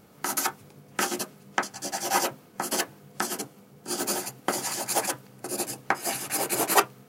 pencil write
write, Pencil, paper, writing, drawing